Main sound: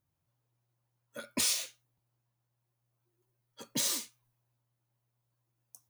sneeze